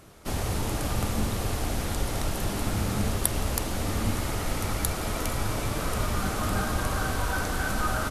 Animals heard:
Canada Goose